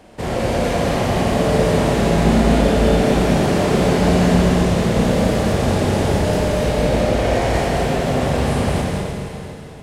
Walla from outside of a Medellin's metro station Stereo. Recorded with Zoom H3-VR.